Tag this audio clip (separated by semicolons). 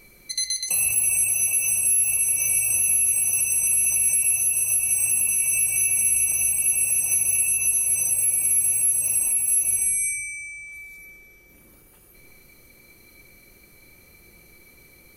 DM-550; alarm; clock; compresion; medium; olympus; recording; sample